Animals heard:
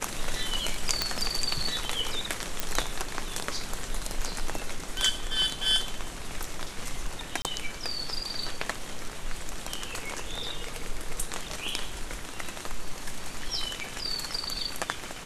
Apapane, Iiwi